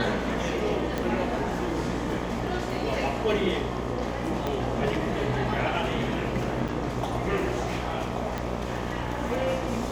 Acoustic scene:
crowded indoor